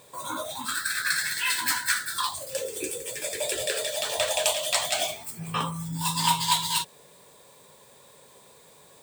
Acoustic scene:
restroom